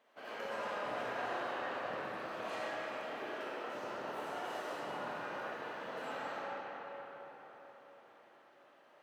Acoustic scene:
crowded indoor